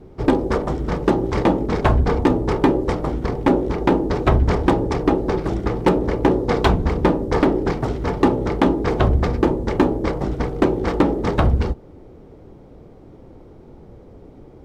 Continued experiments on own design of drums. All four are closed bodies, skin is synthetic and sticks are aluminium, glass or plastic.
drums, experimental, rythms